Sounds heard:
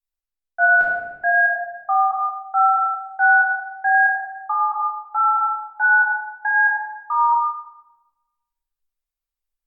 telephone, alarm